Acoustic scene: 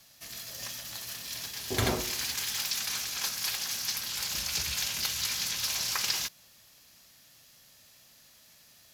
kitchen